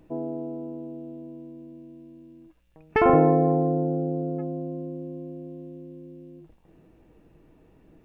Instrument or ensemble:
electric guitar